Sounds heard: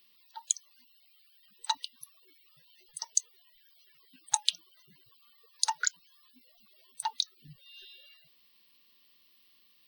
drip, water, liquid